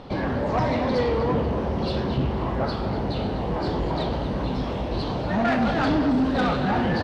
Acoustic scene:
park